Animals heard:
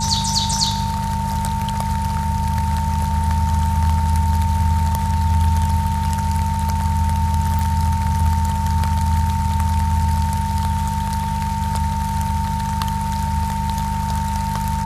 Ovenbird